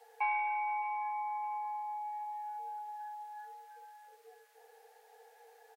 These are sounds made by hitting gas bottles (Helium, Nitrous Oxide, Oxygen etc) in a Hospital in Kent, England.
percussion, hospital, metal, gas, gong, bottle